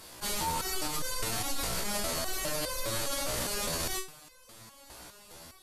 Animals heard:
Common Potoo